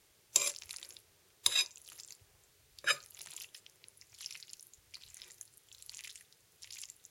Mixing pasta with a spoon.
food, pasta, slop, spoon, squelch